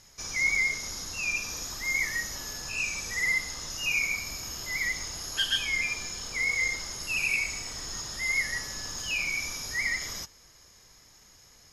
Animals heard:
Black-faced Antthrush, Hauxwell's Thrush